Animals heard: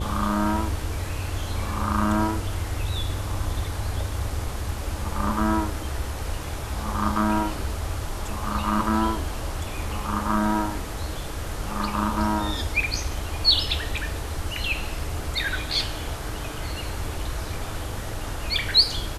Gray Catbird